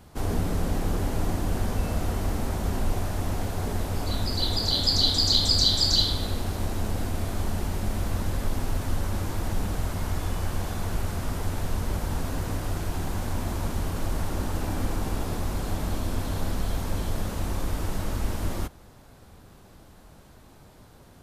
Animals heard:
Hermit Thrush, Ovenbird